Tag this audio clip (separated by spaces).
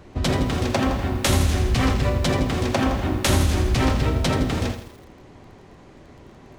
movie dramatic suspense increasing cinematic symphony string drama strings orchestral film